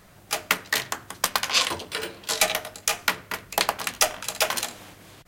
Peliautomaatti, Pajatso / Old slot machine, game, Bajazzo, playing sounds, wins, coins fall into a metal cup, coins tinkle
Peliä. Välillä voittoja, kolikot kilahtavat kaukaloon, rahan kilinää.
Paikka/Place: Suomi / Finland / Vihti
Aika/Date: 29.11.1977
Uhkapeli, Coin, Kolikot, Arcade-game, Gambling, Laite, Device, Machine, Raha-automaatti, Yleisradio, Automaatti, Peli, Suomi, Raha, Yle, Finland, Soundfx, Laitteet, Slot-machine, Game, Finnish-Broadcasting-Company, Tehosteet, Gamble, Field-Recording, Pelaaminen, Rahapeli, Money